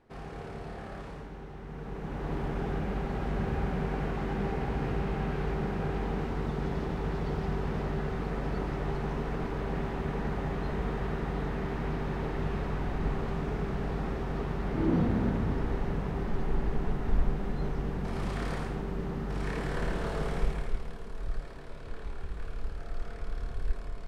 boat engine
The sound of a ferry boat going to Mount Athos.